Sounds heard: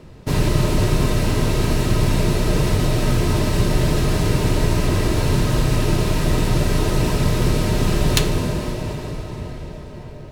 mechanical fan, mechanisms